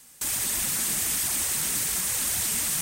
This is the main loop when the firing the laser on any ship. The constant stream of death and destruction is just going on and going on. This sound can be used for firing off just a small laser shot as well.